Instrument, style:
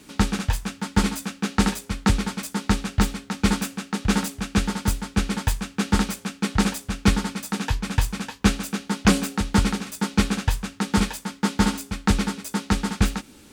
drum kit, latin